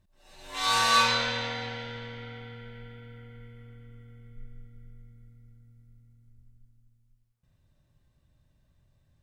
Cymbal recorded with Rode NT 5 Mics in the Studio. Editing with REAPER.
groove, crash, mini, beat, bowed, drum, one-shot, splash, drums, bell, meinl, zildjian, percussion, ride, sound, sample, special, sabian, hit, cymbal, paiste, china, cymbals, metal